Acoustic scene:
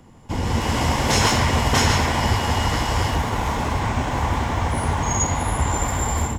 residential area